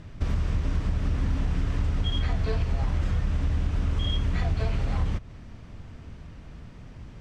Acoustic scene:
bus